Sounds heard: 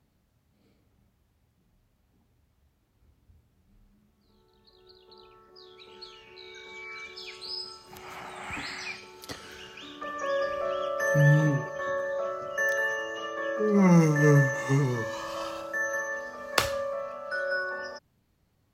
light switch, phone ringing